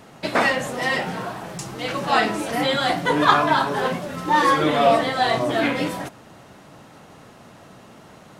pub ambience 2
Another recording of a british pub: "The Gate" in Swinton, South Yorkshire.
chat, people, field-recording, food, talk, pub